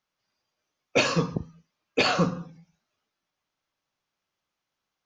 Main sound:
cough